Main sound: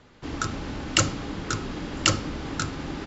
valve